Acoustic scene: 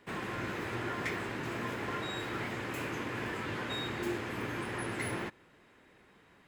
subway station